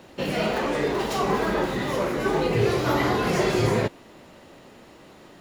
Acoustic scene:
cafe